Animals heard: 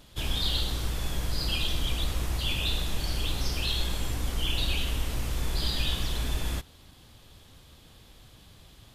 Black-throated Green Warbler, Blue Jay, Red-eyed Vireo, Unknown